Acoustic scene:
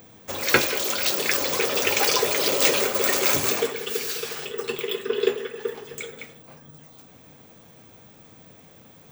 kitchen